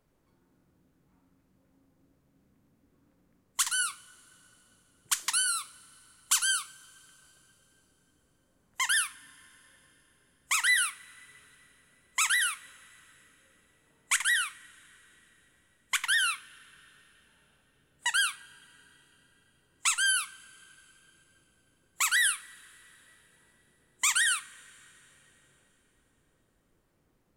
squeak-toy-squeeze full02
A rubber squeaky toy being squeezed. Recorded with a Zoom H4n portable recorder.